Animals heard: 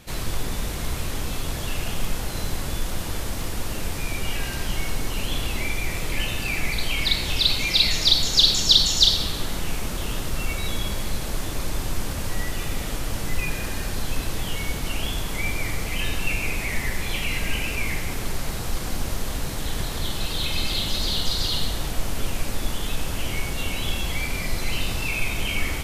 Ovenbird, Rose-breasted Grosbeak, Wood Thrush